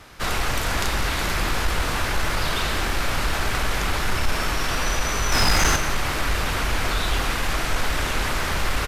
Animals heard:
Black-throated Green Warbler, Red-eyed Vireo